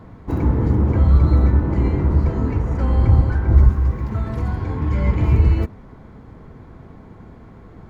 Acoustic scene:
car